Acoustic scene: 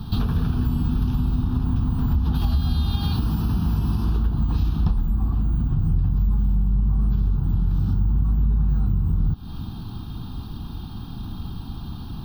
bus